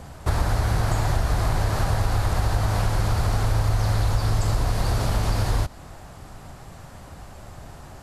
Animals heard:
American Goldfinch